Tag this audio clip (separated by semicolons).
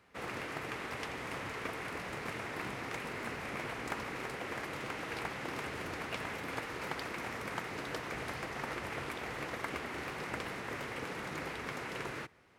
acclaim; applause; big-hand